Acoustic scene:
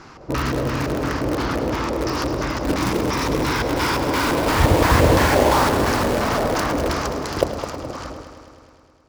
street